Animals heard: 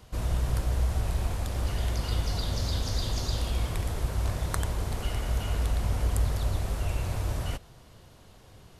Ovenbird, Red-bellied Woodpecker